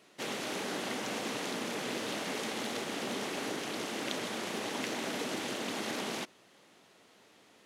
20110804 river.close.18
close take of a stream. Recorded near Brieva de Cameros (Logrono, Spain). Shure WL183, Fel Preamp, PCM M10 recorder